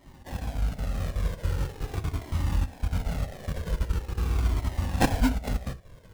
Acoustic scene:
car